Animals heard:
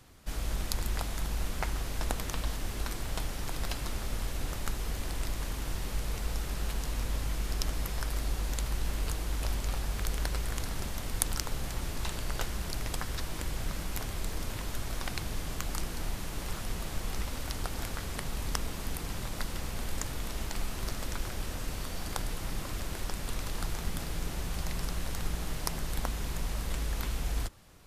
Black-throated Green Warbler